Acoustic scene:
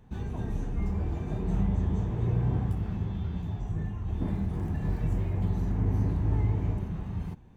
bus